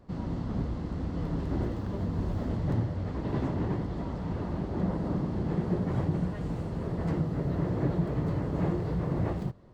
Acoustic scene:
subway